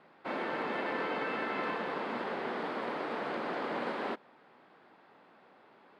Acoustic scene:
residential area